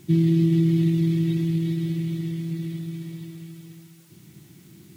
Dist Chr EMj
A (5th) string 7th fret, D (4th) string 6th fret, G (3rd) string, 4th fret. Down strum.
chords, distorted, distorted-guitar, distortion, guitar, guitar-chords, rhythm, rhythm-guitar